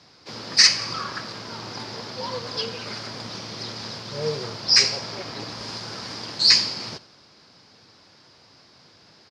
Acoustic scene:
park